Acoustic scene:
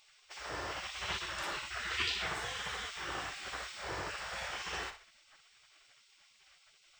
cafe